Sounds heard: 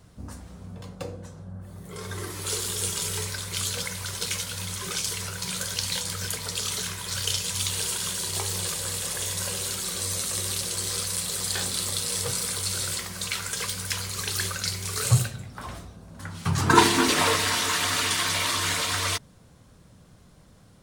footsteps, running water, toilet flushing